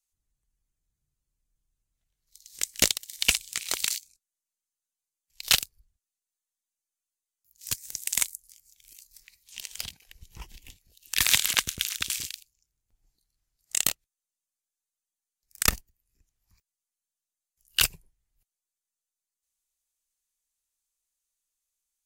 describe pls
Recorded celery snapping in Audio Booth, with Yeti USB Mic direct to iMac, for use as Foley broken bones sound. Edited with Audacity.
Recorded in isolation Audio Booth